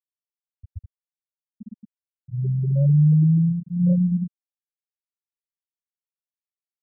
Zoom H2N recording of street sounds on Main Street, Winnipeg Manitoba, Canada.